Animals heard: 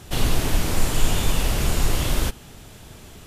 Red-eyed Vireo